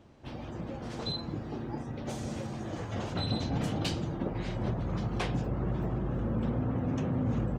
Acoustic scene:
bus